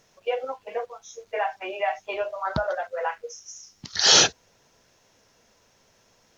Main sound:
cough